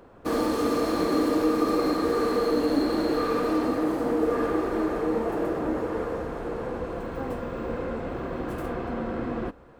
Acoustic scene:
subway